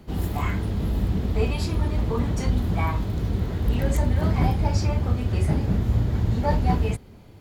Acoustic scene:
subway